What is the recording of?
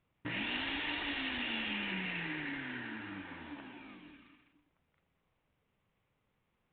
Vacuum start and stop
buzz, latch, machine, mechanical, whir